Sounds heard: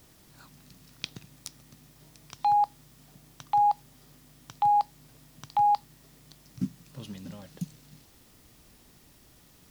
telephone, alarm